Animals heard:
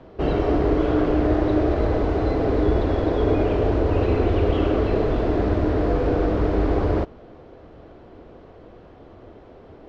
unidentified bird